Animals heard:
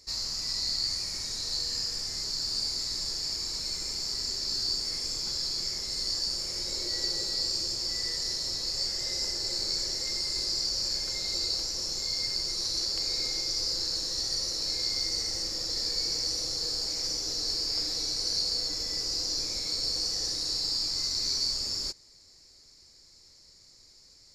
Black-faced Antthrush, Hauxwell's Thrush, Little Tinamou